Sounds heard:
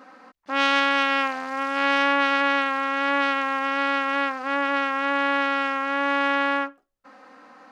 trumpet, brass instrument, musical instrument, music